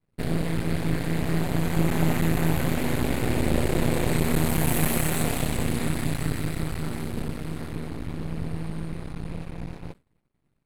Train arriving Pitlochry
Another of those train arriving and departing recordings, done on Pitlochry station, where I never arrived with the train. Great secondhand bookstore on the platform.Soundman OKM microphones, A3 adapter into R-09HR recorder.
binaural, field-recording, pitlochry, scotland, station, train